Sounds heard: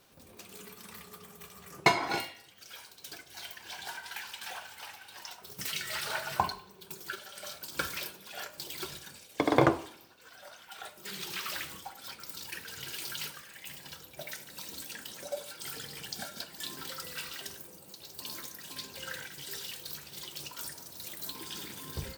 cutlery dishes, phone ringing, running water